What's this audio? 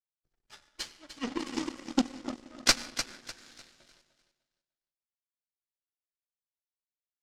WALLAEYS Jeremy 2015 2016 TheAsylum
Welcome to the Asylum !
This creepy sound is the recording sound of laughts that I cut to work with other sound to immerse us in a creepy atmosphere of mental asylum. I transformed the laughs in tears by reducing speed, and a delay to add an effect of inaccuracy.
Typologie (cf. P. Schaeffer):
V = continu varié
C’est un groupe de son nodal
La timbre harmonique de ce son est métallique,
La microstructure du son peut être associé à un son étrange , déstabilisant .
Le grain du son est à la fois lisse et rugueux. Le son comporte de vibrato notamment dans la voix.
L’attaque du son est assez douce pour ensuite laisse place à des sons plus fort. C’est une dynamique graduelle.
Le son possède des variations en forme d’escalier.
Profil de Masse : Site
voice, sinister, Asylym, horror, creepy, tears, sad, evil, nightmare, loud